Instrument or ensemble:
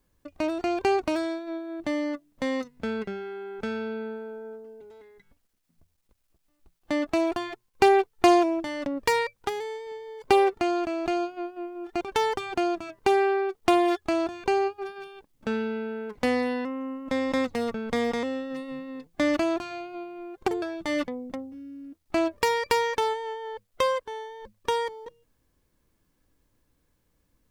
acoustic guitar